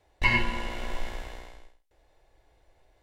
de-gaussing my monitor
field-recording, percussion, contact-mic